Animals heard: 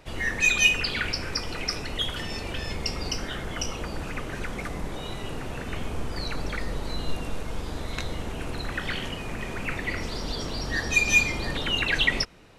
Hawaii Amakihi, Iiwi, Omao